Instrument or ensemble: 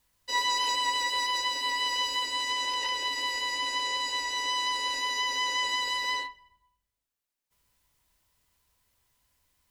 violin